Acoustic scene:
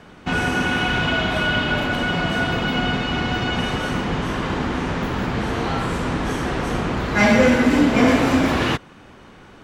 subway station